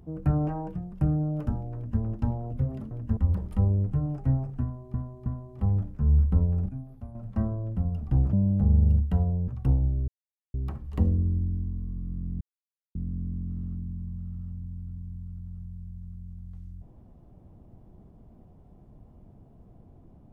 Acoustic bass test 1
1, acoustic, test, superlux, u3, clamp, field, near, s241, bass, recording, bridge